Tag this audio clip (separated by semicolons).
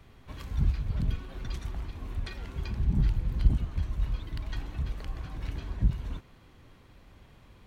breeze; voices; ambient; soundscape; field-recording; ambience; wind; yacht